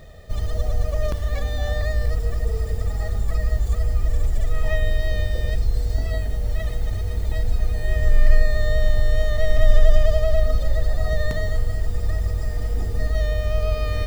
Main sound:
mosquito